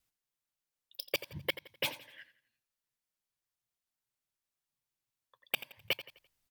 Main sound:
cough